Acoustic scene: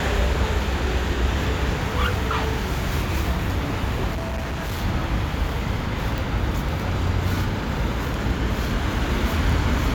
street